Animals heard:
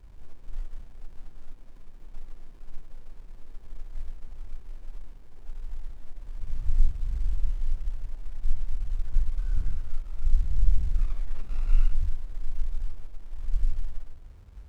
Band-rumped Storm-Petrel